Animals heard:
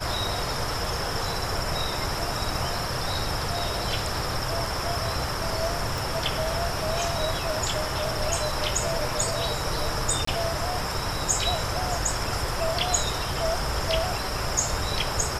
Emerald-spotted Wood-Dove, Yellow Bishop